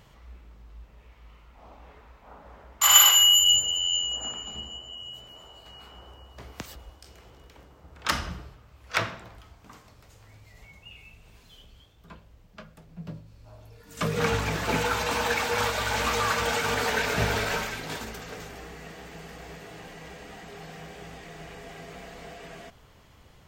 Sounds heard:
bell ringing, door open close, footsteps, toilet flushing, window open close